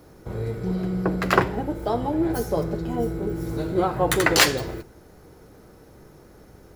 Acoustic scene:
crowded indoor